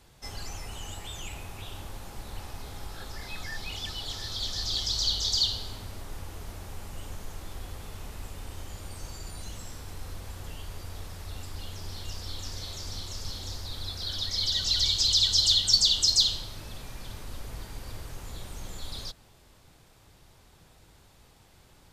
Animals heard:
Black-throated Green Warbler, Blackburnian Warbler, Ovenbird, Scarlet Tanager, Swainson's Thrush